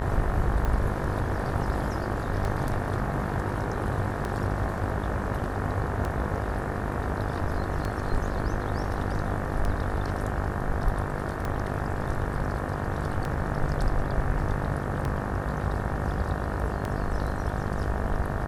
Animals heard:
American Goldfinch